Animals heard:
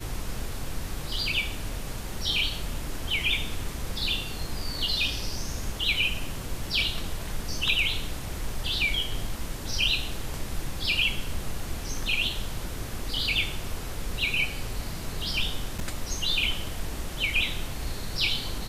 Black-throated Blue Warbler, Red-eyed Vireo